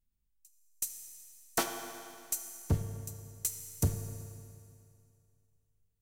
SMG Loop Drum Kit 1 Mixed 80 BPM 0021
80-BPM, kick-hat-snare